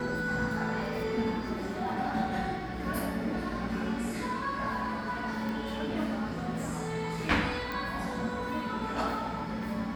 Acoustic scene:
crowded indoor